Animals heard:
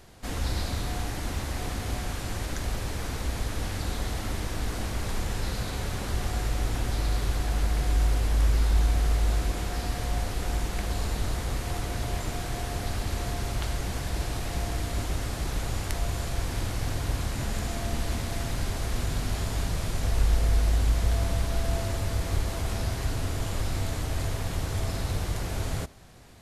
American Goldfinch